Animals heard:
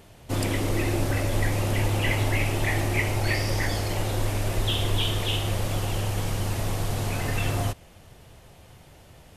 Yellow-whiskered Greenbul